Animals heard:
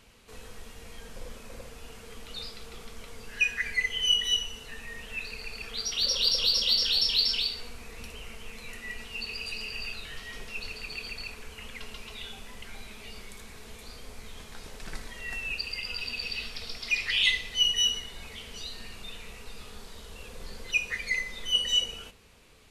Apapane, Hawaii Amakihi